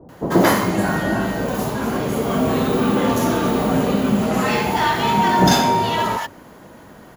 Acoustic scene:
cafe